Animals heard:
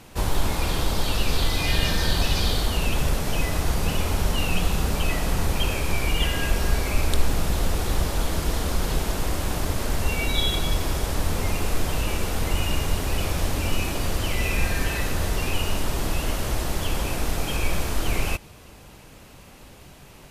American Robin, Ovenbird, Wood Thrush